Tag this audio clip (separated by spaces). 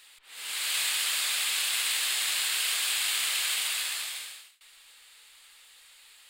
Noise Sunvox Static